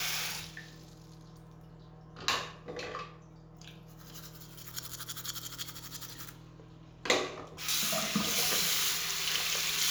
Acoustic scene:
restroom